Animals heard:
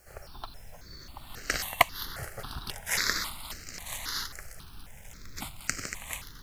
Winter Wren